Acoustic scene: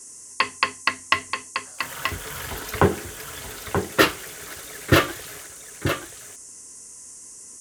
kitchen